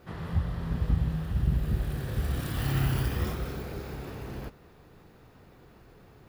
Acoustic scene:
street